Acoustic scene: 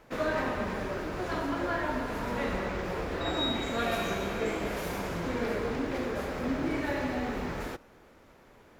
subway station